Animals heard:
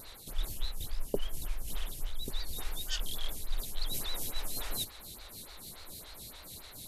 Eurasian Skylark, Hawaii Amakihi